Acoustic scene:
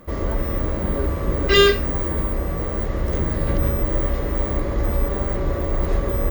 bus